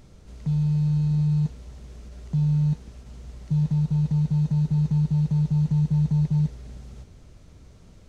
Hard FX recording of an iPhone vibrating on a blanket